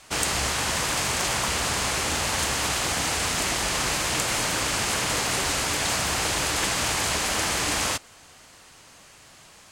RAIN STREET 5-22-2013
Moderately heavy late night rainstorm recorded 22 May 2013 outside my house in Beaverton, Oregon. Character is general background rain on distant pavement and in trees, with a few close-up dripping and flowing sounds near the mic.
Recorded with Canon T4i DSLR & PolarPro stereo mic. Track stripped out with Quicktime Pro.